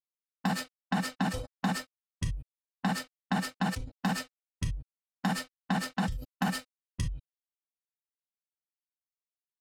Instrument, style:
drum kit, rock